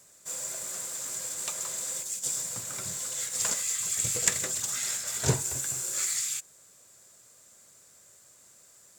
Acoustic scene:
kitchen